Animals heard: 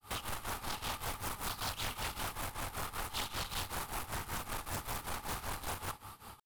Brown Creeper, Red-eyed Vireo